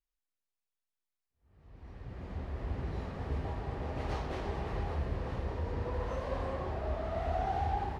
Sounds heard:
train, rail transport, vehicle